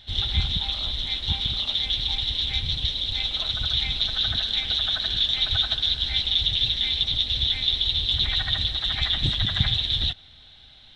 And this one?
This is another recording of the deep nature going on at a little pond at an Episcopal Retreat center near Navasota TX